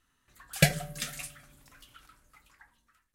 Dropping stone in well 3
Dropping stone in well